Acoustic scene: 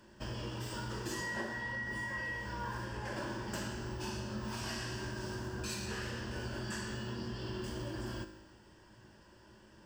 cafe